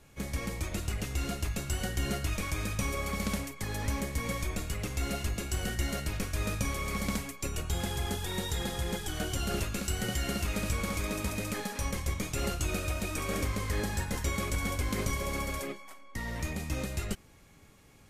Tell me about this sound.
ADHD Wilhelmus 2x 0
i made a persiflage from our national folks song.